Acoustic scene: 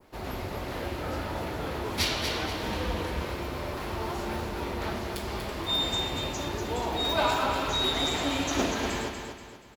subway station